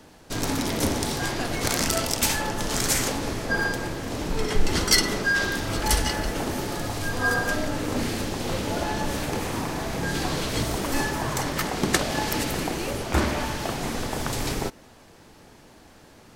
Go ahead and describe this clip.
interior sales area supermarket, noise equipment, footsteps, area near the cash registers, no background music. Kiev, Ukraine, 2010, Zoom H2